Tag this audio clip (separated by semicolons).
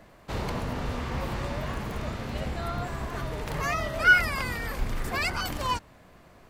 Soundfield; atmosphere; street; traffic; city